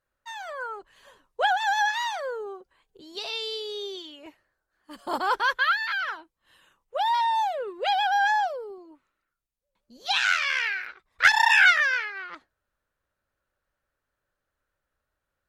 AS069238 yeah
voice of user AS069238